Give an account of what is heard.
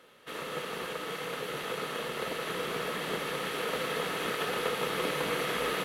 Son d’une bouilloire électrique. Son enregistré avec un ZOOM H4N.
Sound of a kettle. Sound recorded with a ZOOM H4N Pro.